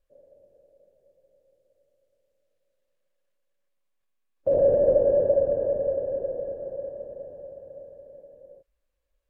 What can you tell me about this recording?
Sonar pings assorted
A series of sonar pings at various pitches
ping, sonar, synth